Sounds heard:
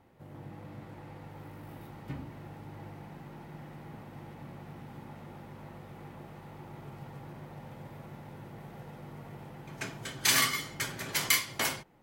cutlery dishes, microwave